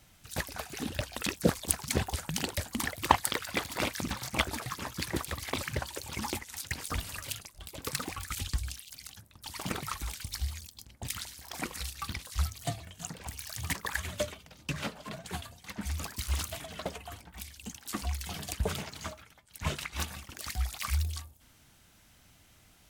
plastic gas container pour gas or water on ground wet sloppy
pour, container, gas, sloppy, or, plastic, wet, water, ground